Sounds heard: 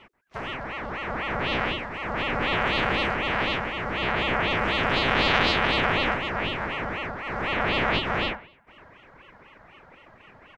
trumpet, brass instrument, musical instrument, music